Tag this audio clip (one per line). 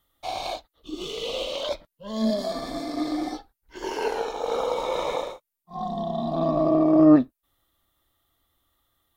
growl
snarl